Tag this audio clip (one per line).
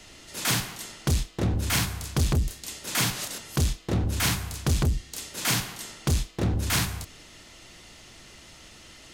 processed
hip
hop
drum
beat